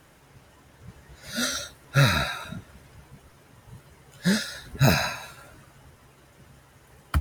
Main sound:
sigh